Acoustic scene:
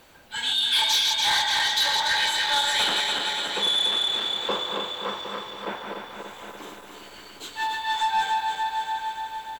elevator